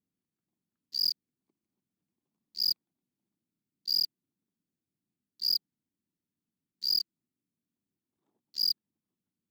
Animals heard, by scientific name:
Gryllus assimilis